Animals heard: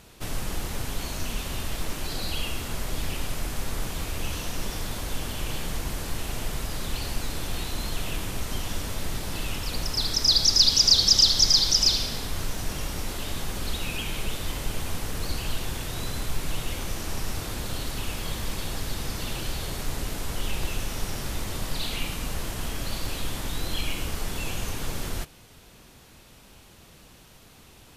Black-capped Chickadee, Eastern Wood pewee, Ovenbird, Red-eyed Vireo